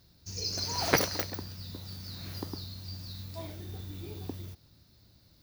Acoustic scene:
park